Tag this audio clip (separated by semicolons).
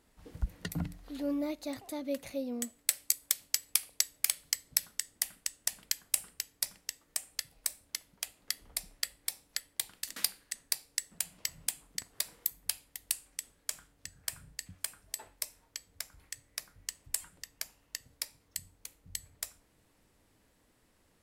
france; mysounds